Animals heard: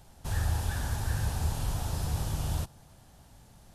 American Crow